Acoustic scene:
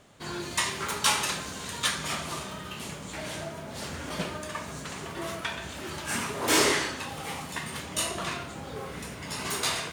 restaurant